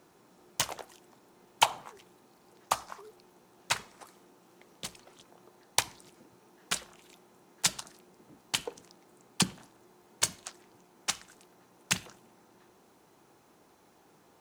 Multiple hits to a orange with a crowbar. Used for flesh smashing sound effect.